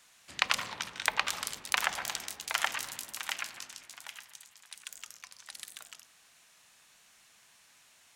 Dropping nails from a box.
Recorded with ZOOM H1. Dropping nails from a box to a desk. Edited with reverb.
abstract, ambient, effect, fun, indoor, machine, mechanic, sounddesign, strange, texture, weird, working